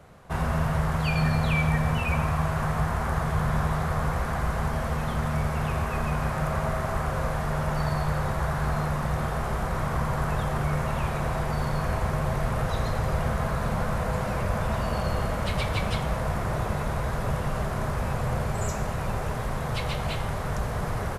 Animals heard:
American Robin, Baltimore Oriole